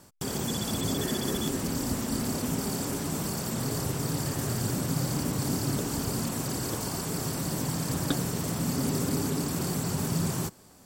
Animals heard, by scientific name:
Nemobius sylvestris